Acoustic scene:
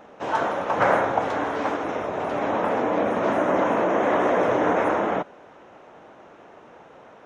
crowded indoor